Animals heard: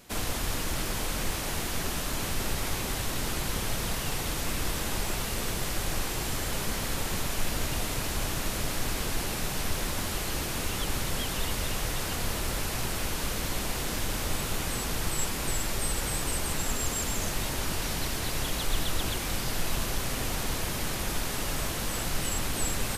Golden-crowned Kinglet